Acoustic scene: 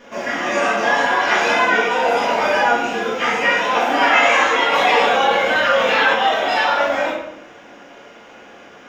restaurant